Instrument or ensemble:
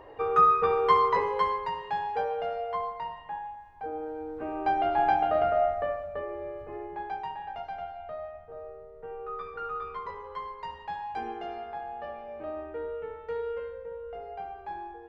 solo piano